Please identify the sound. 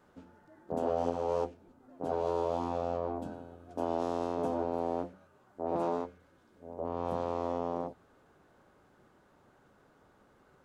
Dungchen Festival Horns - Bhutan
Field recording of large traditional Dungchen horns being sounded by Buddhist monks at a local festival (Tsechu), Bumthang region, Tung valley, Bhutan.
mini-disc
Asia, Bhutan, Bhutanese, Buddha, Buddhist, Bumthang, Dungchen, festival, Himalaya, horn, monastery, monk, red-hat, religion, Shangri-La, traditional, trumpet, tsechu, tung